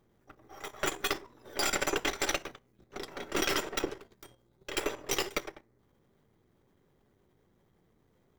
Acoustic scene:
kitchen